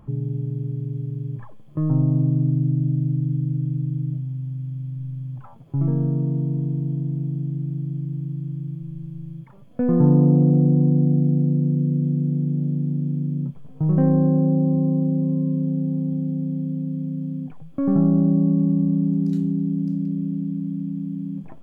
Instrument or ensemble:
electric guitar